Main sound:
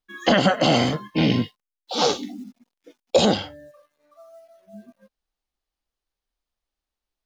throat clearing